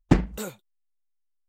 Medium Impact Man OS
Impact Male Voice
Impact, Male, Voice